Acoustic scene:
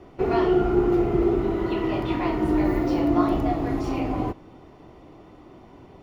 subway